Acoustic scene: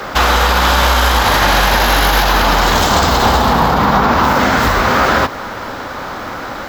residential area